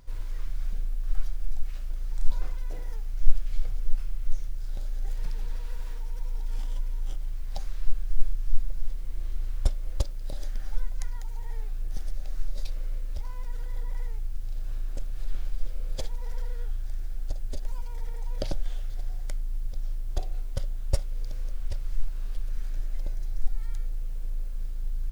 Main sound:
mosquito